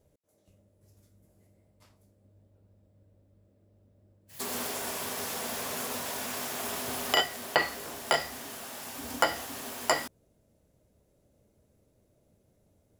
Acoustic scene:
kitchen